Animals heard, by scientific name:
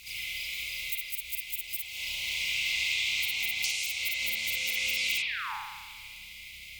Sepiana sepium